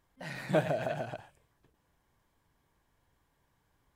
Laugh Man 2 20 years old
Young man laughing reaction
Reaction, Laugh, excited, Human, funny, uncompressed, old, Laughing, young, 20, Voice, Man, laughter, years, male